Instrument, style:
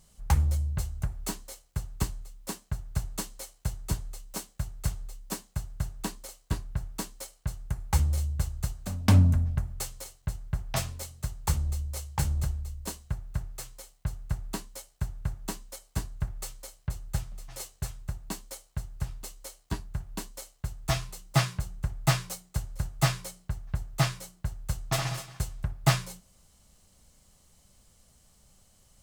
drum kit, latin